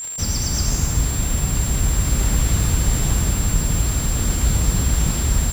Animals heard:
Black-throated Blue Warbler